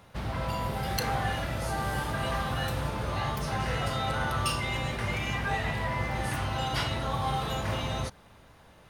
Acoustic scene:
restaurant